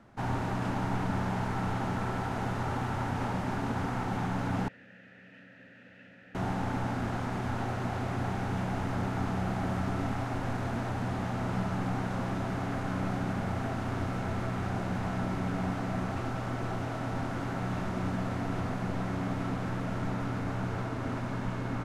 metro 04 - in the train, a seller
seller, in the train, air, subway ambient
ambiance, CDMX, city, field-recording, spanish, subway, train